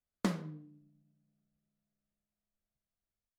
tom - Gretsch Cat Maple 8 - 1
Gretsch Catalina Maple tom. 8 inch.
8, drums, gretsch, tom